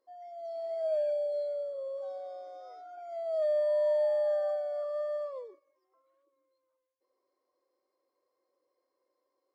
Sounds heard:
dog, domestic animals and pets, animal